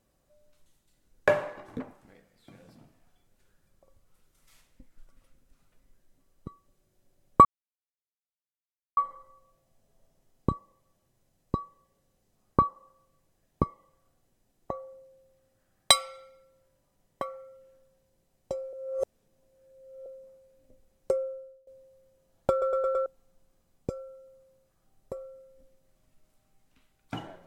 glass hit bowls
This is a glass bowl being tapped, scrapped, and hit.
Bell, Hit, Dong, Bowl, Boing, Ding, Scrap, Donk, Tap